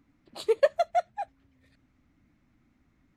a happy woman giggling